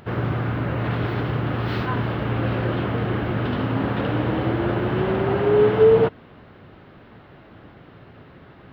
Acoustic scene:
subway